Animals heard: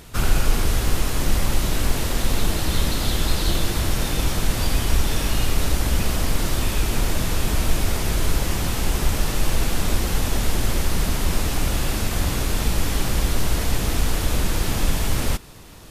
Blue Jay, Hermit Thrush, Ovenbird